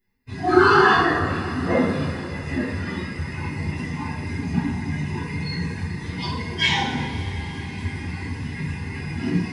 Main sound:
crying